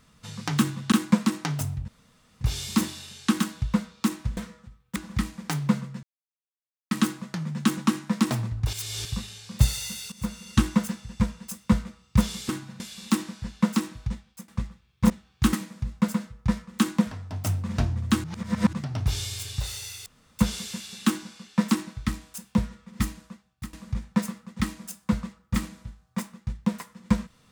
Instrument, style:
drum kit, neworleans